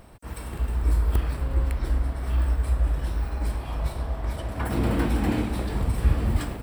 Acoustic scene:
elevator